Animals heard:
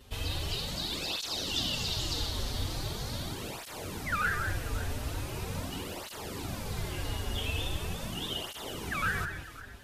Ovenbird, Scarlet Tanager, Veery, Wood Thrush